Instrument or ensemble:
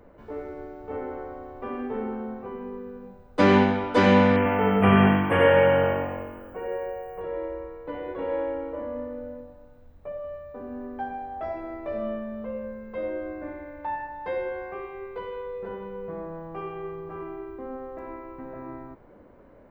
solo piano